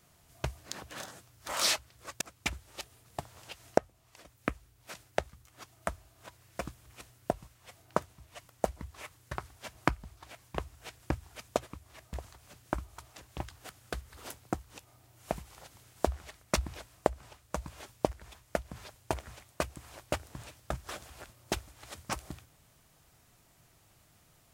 footstep concrete walking running scuff clean concrete dry hard-001
clean, concrete, dry, footstep, hard, running, scuff, step, stone, walking